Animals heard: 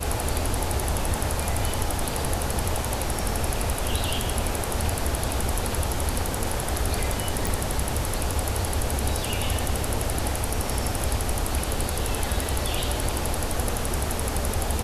Red-eyed Vireo